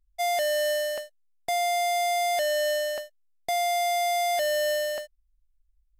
Electric tone entry chime
This is an electric chime that you might hear when walking into a store.
chime, electric-chime, electronic-chime, entry-chime